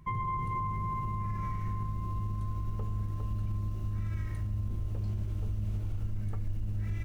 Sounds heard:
piano, keyboard (musical), musical instrument, music